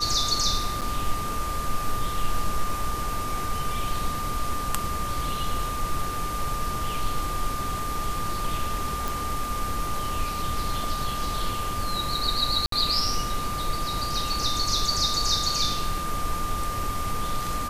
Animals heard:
Black-throated Blue Warbler, Ovenbird, Red-eyed Vireo